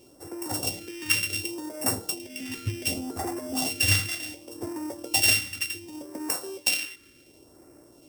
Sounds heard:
cutlery dishes, phone ringing